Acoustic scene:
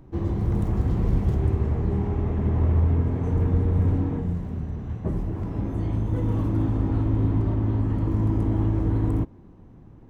bus